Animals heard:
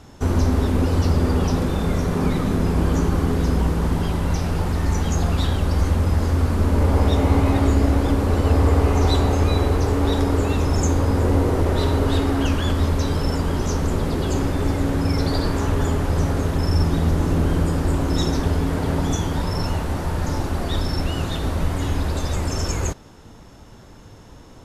Great Kiskadee, Rufous-capped Warbler